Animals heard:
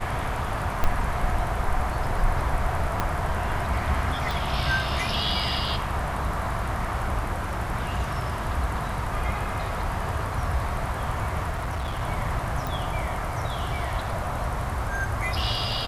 Northern Cardinal, Red-winged Blackbird